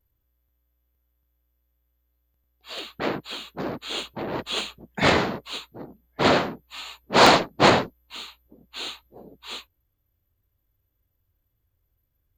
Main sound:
sniff